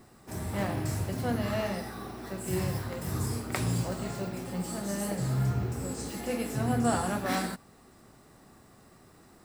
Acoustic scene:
cafe